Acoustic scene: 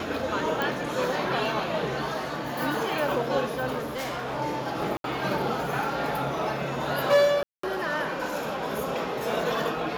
restaurant